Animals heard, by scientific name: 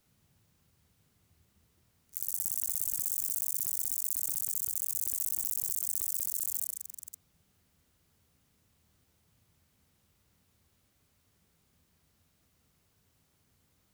Conocephalus fuscus